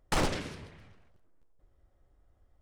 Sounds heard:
gunshot and gunfire, explosion